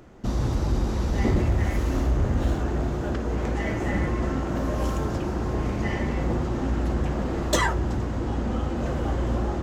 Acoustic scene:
subway